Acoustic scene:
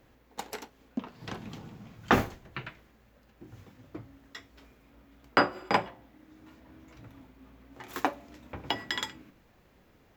kitchen